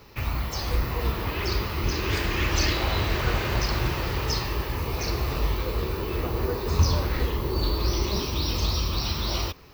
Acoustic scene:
park